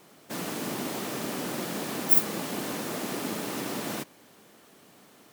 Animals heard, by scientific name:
Pseudosubria bispinosa